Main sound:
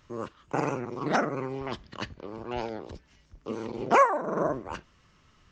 dog bark